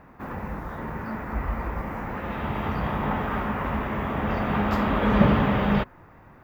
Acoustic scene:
residential area